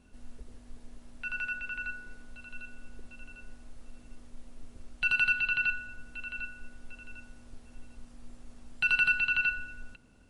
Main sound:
alarm